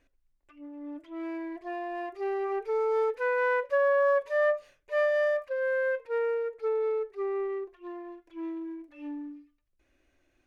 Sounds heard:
wind instrument and woodwind instrument, musical instrument, music